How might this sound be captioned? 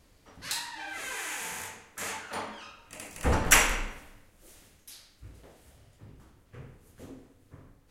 WOOD DOOR 1
closed, door, open, slam